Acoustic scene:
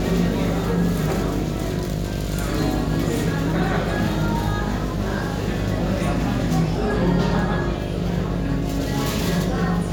restaurant